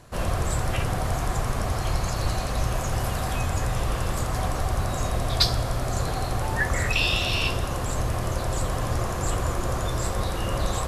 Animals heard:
Red-winged Blackbird, Song Sparrow, Yellow Warbler, unidentified bird